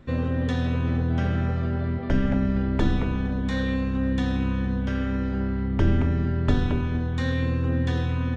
Float and Fly
Cool kick-back slow rock-sounding instrumental. Technology feel. Great for podcasts or documentaries about science or technology. News also. Hope you like, enjoy!
atmosphere, atmospheric, back, documentary, instrumental, journalism, kick, nerdy, news, piano, podcast, podcasts, rock, science, slow, song, technology, theme